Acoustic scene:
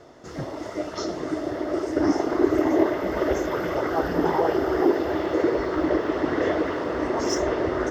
subway